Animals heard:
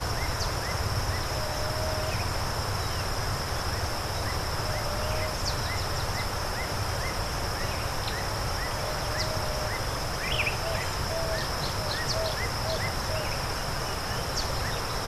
Emerald-spotted Wood-Dove